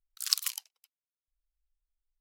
candy wrapper bite A
biting into a plastic candy wrapper. mmmm good!
candy, bite, wrapper